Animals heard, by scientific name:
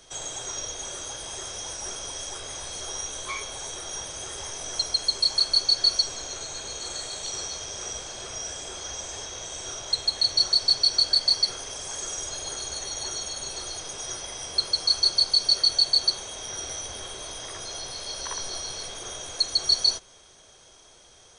Boana albomarginata, Leptodactylus notoaktites